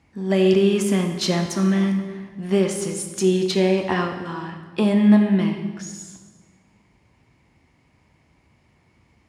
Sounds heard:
female speech and woman speaking, speech, human voice